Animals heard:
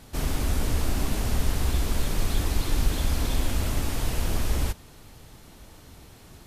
Ovenbird